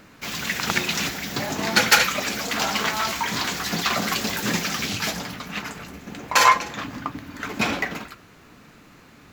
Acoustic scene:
kitchen